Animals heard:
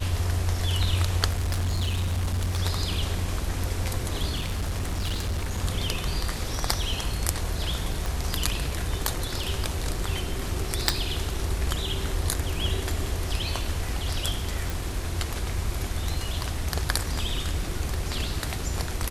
Eastern Wood-Pewee, Red-eyed Vireo